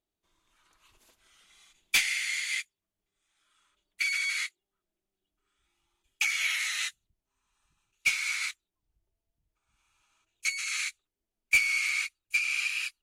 river otter or weasel 2006-09-17
I believe this to be a weasel, but it could have been a river otter, asthe only part of the animal I saw was the snout down a dark hole. Theanimal was amidst the riprap at the end of our garden, and beingtormented by two neighbourhood dogs. I shooed the dogs away, but theanimal continued to shriek for some time. ===FYI - I saw an animal swimming in the river a few days later, and am 98.5% certain it was a river otter. =====2007-09-07OK. My biologist wife and I have come to the conclusion that it's an American mink (Mustela vison). Poor little guy.